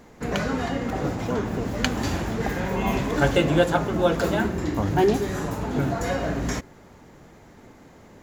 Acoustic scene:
restaurant